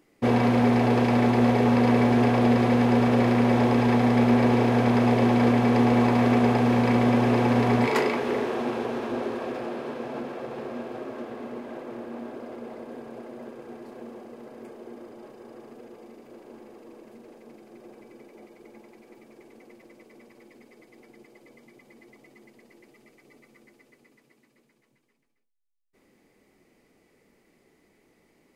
etl exhaust Fan 24-96
An exhaust fan, with on and off switch.
ventilation, electronic, mechanical, motor